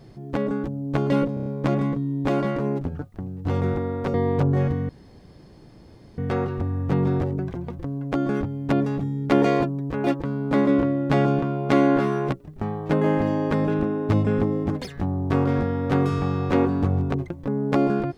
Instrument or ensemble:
acoustic guitar